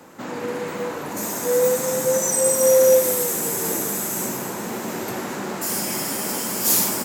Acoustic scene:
street